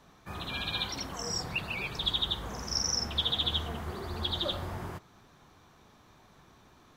birds voices afternoon
Stereo recording of a sunny spring afternoon in Karlsruhe (Germany).
Recorder: Zoom H2
afternoon, birds, cars, karlsruhe, kids, spring, suburban, suburbia, voices